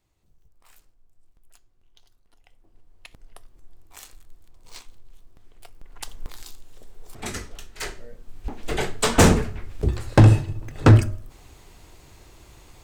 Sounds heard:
chewing and mastication